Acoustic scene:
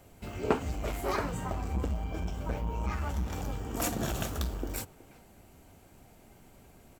park